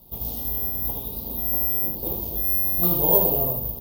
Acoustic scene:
restaurant